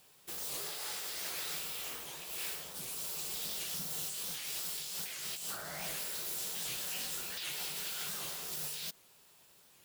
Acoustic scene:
restroom